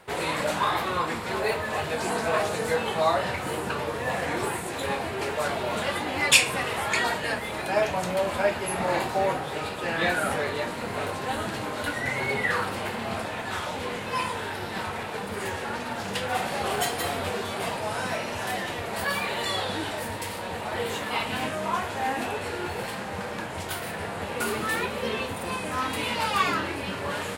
Casino Ambiance
A short little bit of ambiance I recorded with my Tascam DR-40 while on a cruise ship. Enjoy:)